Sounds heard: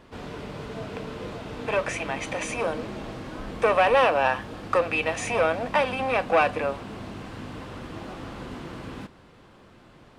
subway and metro and underground, rail transport, vehicle